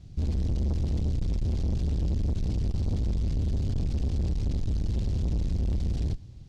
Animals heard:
Canada Goose